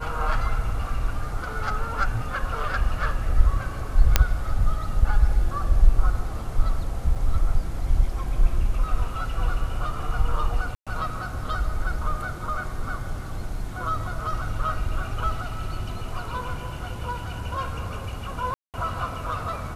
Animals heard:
Canada Goose, Northern Flicker